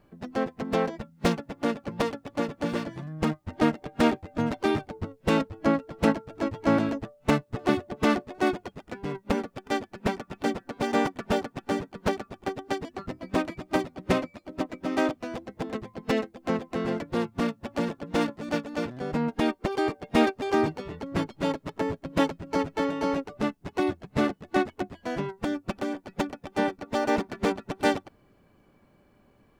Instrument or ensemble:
acoustic guitar